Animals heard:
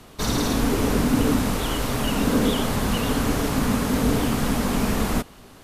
MacGillivray's Warbler, Western Tanager